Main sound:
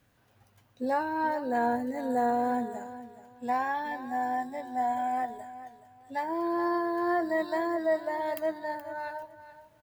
sigh